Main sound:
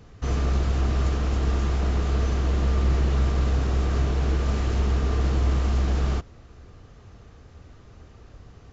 fan